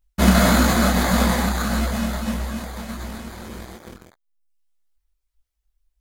A sample of a tam-tam down-sampled to 8-Bit Resolution.
8, bit, gong, nes, nintendo